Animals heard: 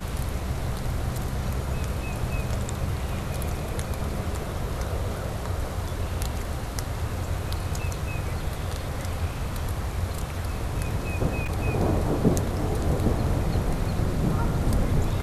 American Crow, Northern Cardinal, Tufted Titmouse